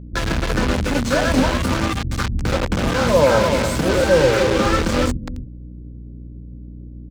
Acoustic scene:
car